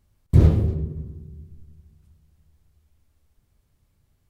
Scrap Tom 1
Tom made of metal scraps.
tom, metallic, junk, drum, scrap, toms